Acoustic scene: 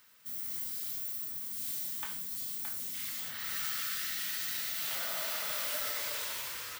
restroom